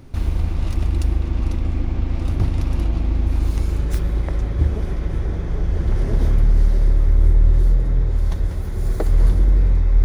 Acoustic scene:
car